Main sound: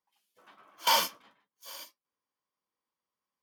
sniff